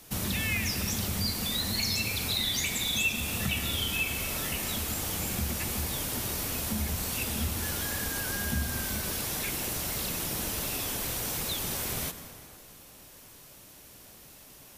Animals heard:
White-bellied Go-away-bird, White-browed Robin-Chat